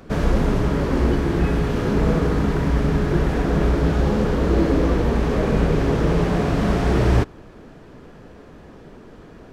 Calle desde terraza
Ambiente de calle tomado desde una terraza en el centro de la Ciudad
street, ciudad, ambiente, field-recording, city, ambience, trafico, traffic, calle